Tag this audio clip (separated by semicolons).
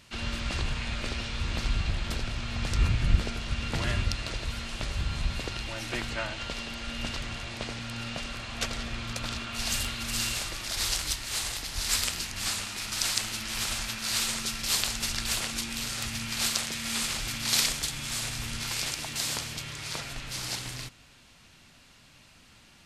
field-recording; walking; dog